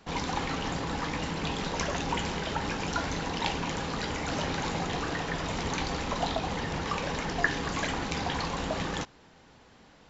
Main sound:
pump